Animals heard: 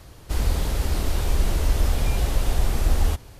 Hermit Thrush